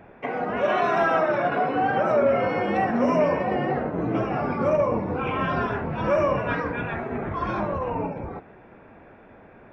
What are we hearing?
original "La Plaga Theater Ensamble" recording slightly processed
recording, voices